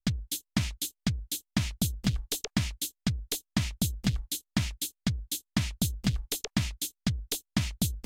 Simple 4 bar loop with a house feeling to it